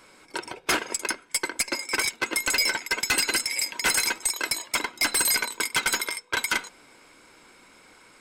Sounds For Earthquakes - Cutlery Metal
I'm shaking some cutlery around. Recorded with Edirol R-1 & Sennheiser ME66.